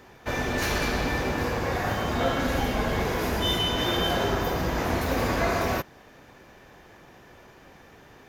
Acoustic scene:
subway station